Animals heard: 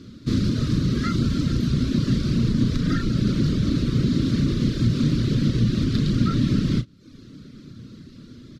Canada Goose